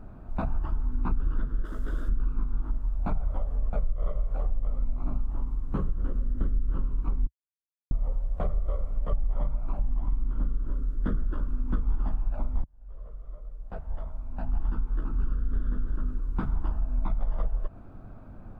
Modulaat Sector (Hollow Restructure)
3 oscillators, delay, reverb, stereo enhancing filter, compressor.
Created with Psychic Modulation (Aethereal)
Mixed in Audacity
ambiance, ambient, black, cavern, cavernous, dark, darkglitch, darkness, dismal, dull, dusky, effect, evil, fx, glitch, gloomy, modulate, odds, osc, raw, restructure, scorn, sector, shape, similar, sorrow, soundscape, wave